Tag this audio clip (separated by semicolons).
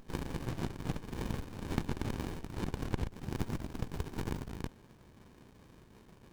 noise; plastic; ruffle